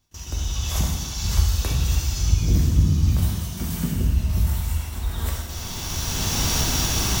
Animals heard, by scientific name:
Neotibicen tibicen